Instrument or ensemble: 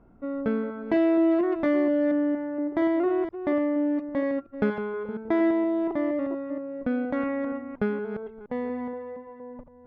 acoustic guitar